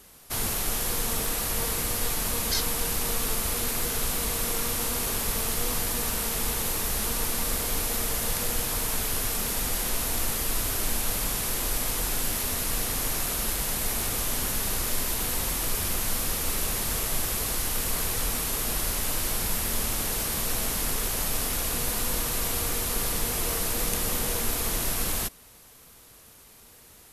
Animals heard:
Hawaii Amakihi